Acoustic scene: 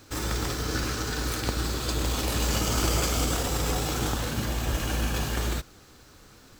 kitchen